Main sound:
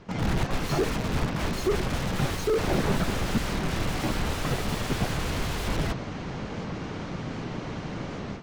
sniff